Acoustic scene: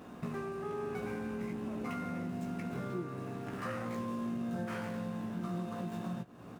cafe